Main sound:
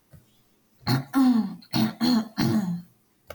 throat clearing